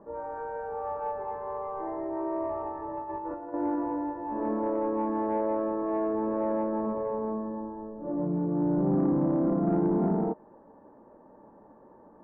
07.05.2011: about 11.40. pipes in the Zmartwychwstania Church on Dabrowki street in Poznan/Poland.